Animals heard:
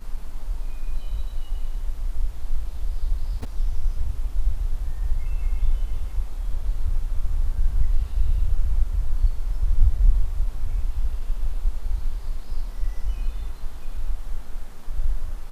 Hermit Thrush, Northern Parula, Red-winged Blackbird